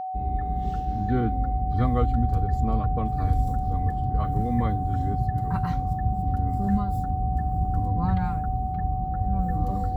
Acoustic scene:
car